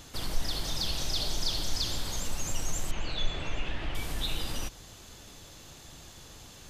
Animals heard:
Black-and-white Warbler, Ovenbird, Red-eyed Vireo